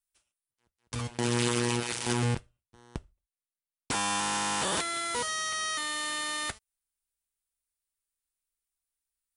ps electric
This sound was once a photoshop file.
beep, computer, data, digital, harsh, noise